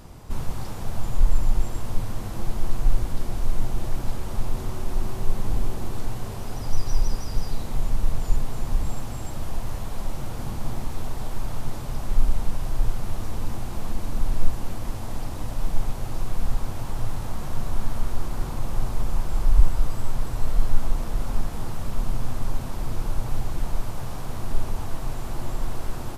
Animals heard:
Golden-crowned Kinglet, Yellow-rumped Warbler